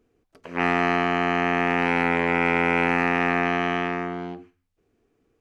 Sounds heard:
wind instrument and woodwind instrument, musical instrument, music